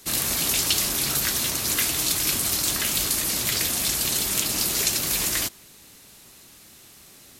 One minute of rain.
weather, raining